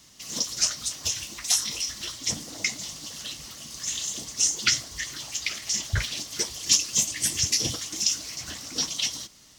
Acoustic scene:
kitchen